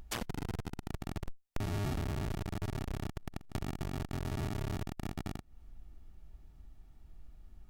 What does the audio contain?
Engine ignition sound from circuit bent toy
bending, circuit, circuitbending